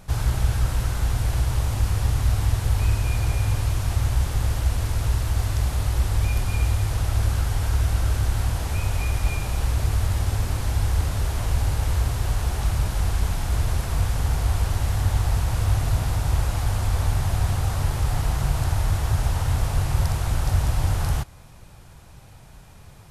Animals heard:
Tufted Titmouse